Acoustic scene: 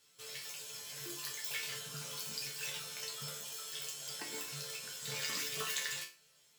restroom